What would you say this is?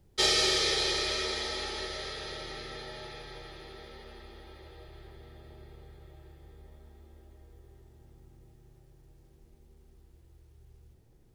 Paiste 2002 19" Crash Softer Hit - 2009 Year Cymbal
Paiste 2002 19" Crash Softer Hit